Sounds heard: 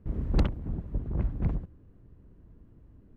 wind